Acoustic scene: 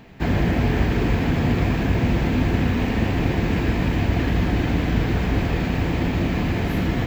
street